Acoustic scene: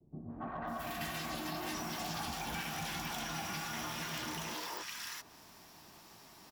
restroom